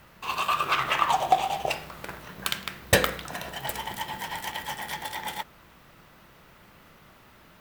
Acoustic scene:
restroom